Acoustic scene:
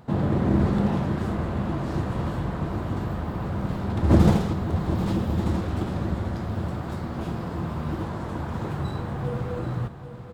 bus